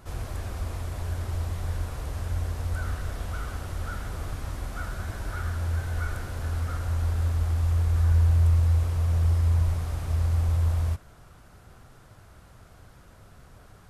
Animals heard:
American Crow